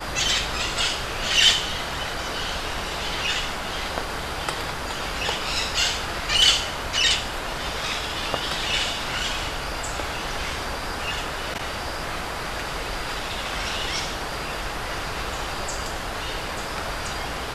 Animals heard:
Crimson-fronted Parakeet, Rufous-capped Warbler